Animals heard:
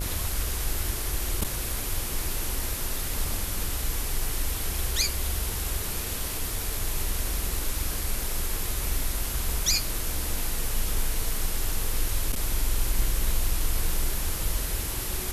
Hawaii Amakihi